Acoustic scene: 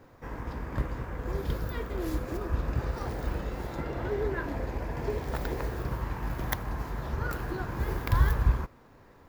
park